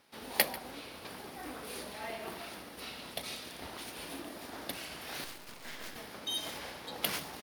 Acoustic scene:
subway station